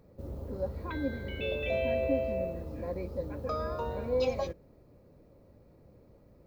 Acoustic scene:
car